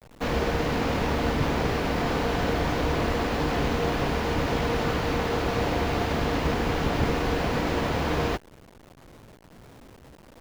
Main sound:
fan